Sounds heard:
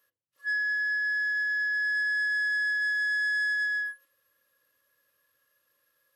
wind instrument and woodwind instrument, musical instrument, music